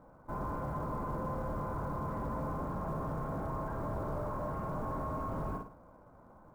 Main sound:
pump